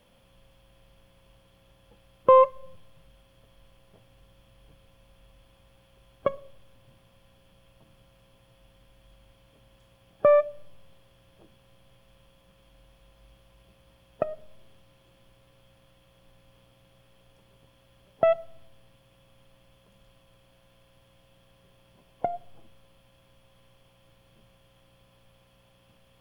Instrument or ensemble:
electric guitar